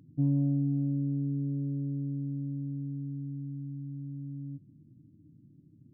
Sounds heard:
bass guitar, guitar, plucked string instrument, musical instrument, music